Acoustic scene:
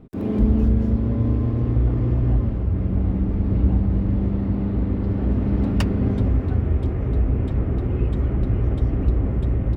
car